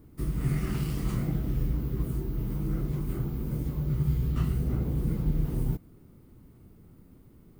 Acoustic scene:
elevator